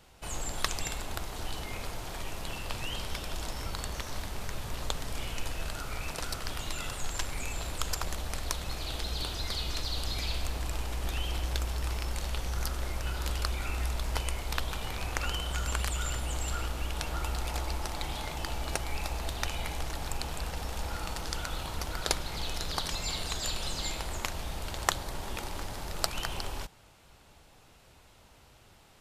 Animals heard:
American Crow, American Robin, Black-throated Green Warbler, Blackburnian Warbler, Great Crested Flycatcher, Ovenbird, Red-eyed Vireo